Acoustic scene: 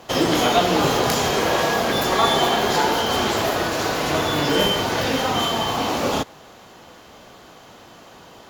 subway station